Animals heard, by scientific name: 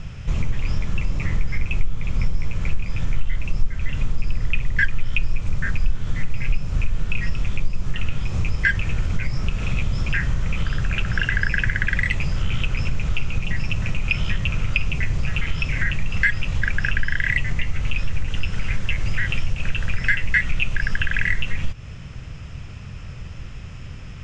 Boana bischoffi, Boana leptolineata, Scinax perereca, Sphaenorhynchus surdus